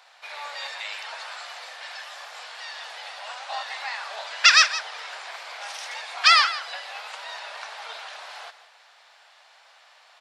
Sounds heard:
gull and seagull, bird, wild animals, animal